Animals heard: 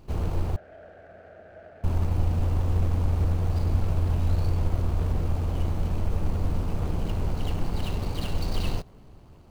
Blue-headed Vireo, Eastern Wood pewee, Ovenbird